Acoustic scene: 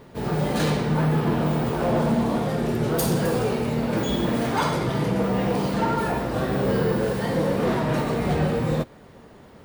crowded indoor